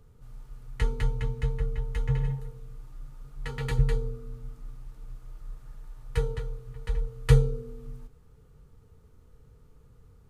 office insidewatercooler
Sounds of a small office recorded with Olympus DS-40 with Sony ECMDS70P. Monophonic recording from inside an empty plstic water jug.
office, field-recording